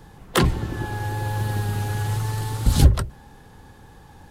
car windows roll up
A Simple car window rolling up. A shortened version of Car Power Window from theshaggyfreak.
car, window, automobile, vehicle